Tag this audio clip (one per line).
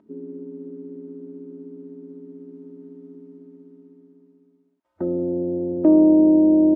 keyboard
piano
rhodes
tine